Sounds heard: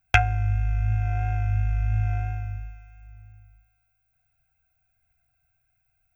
keyboard (musical), musical instrument, music